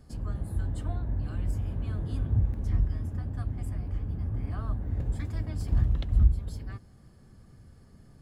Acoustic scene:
car